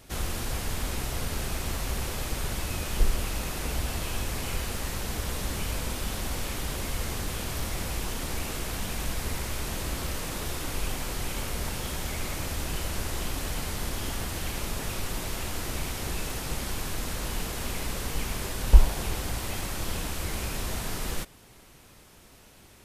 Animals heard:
American Robin